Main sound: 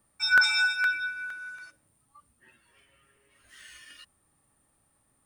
laughter